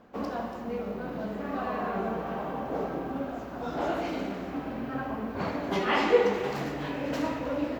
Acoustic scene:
crowded indoor